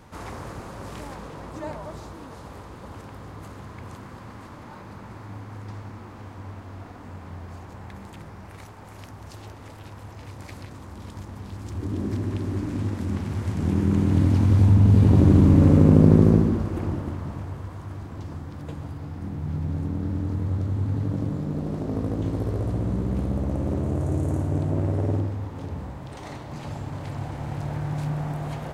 Close to the Road. Quiet district in Yaroslavl city in Russia. Cars.
This sound is recorded close to the road in a quiet district of Yaroslavl city in Russia. Evening summer ambience. Traffic, russian cars of course)
ambience, atmosphere, background-sound, road, russia, traffic